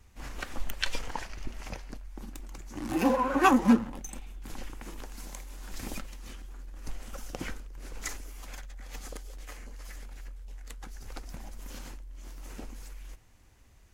bag noise with zip
opening the zip of a bag, searching for something and closing the zip again ( a lot of things inside the bag: pill boxes, lip sticks, etc.) there is also the sound of a hook-and-loop fastener.
bag, dig, hook-and-loop-fastener, search, zip, zipper